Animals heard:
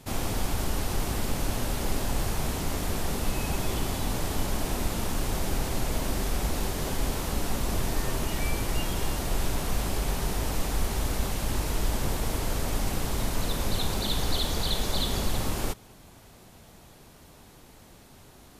Hermit Thrush, Ovenbird